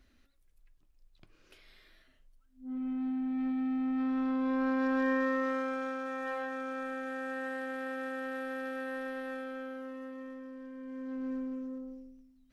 Flute - C4 - bad-dynamics
Part of the Good-sounds dataset of monophonic instrumental sounds.
instrument::flute
note::C
octave::4
midi note::48
good-sounds-id::202
Intentionally played as an example of bad-dynamics
C4, flute, good-sounds, multisample, neumann-U87, single-note